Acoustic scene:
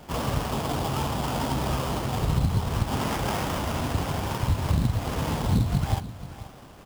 residential area